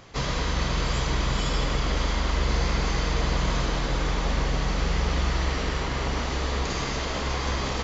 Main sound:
fan